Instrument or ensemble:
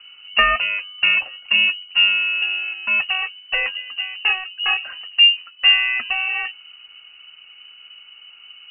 acoustic guitar